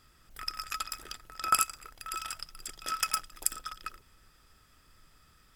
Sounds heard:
liquid